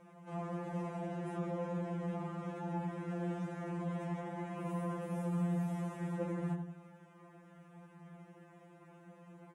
copenhagen central trainstation about to board
Recording from the train station, with a couple of departures. Sony HI-MD walkman MZ-NH1 minidisc recorder and two Shure WL183
ambient, central, chat, chatter, copenhagen, cph, departure, dragging, dsb, dsb-sound, field-recording, fieldrecording, footsteps, human, humans, luggage, pedestrian, pedestrians, people, station, steps, suitcase, talk, traffic, train, trains, travelers, trolley, walk, walking